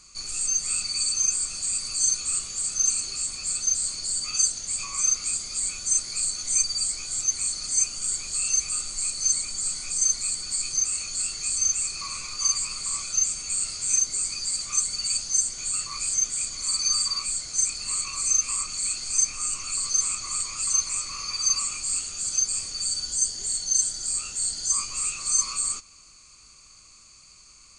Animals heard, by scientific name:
Boana albomarginata, Leptodactylus latrans